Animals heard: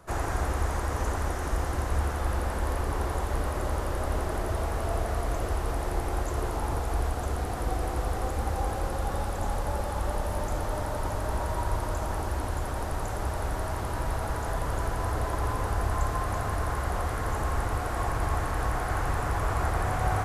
Northern Cardinal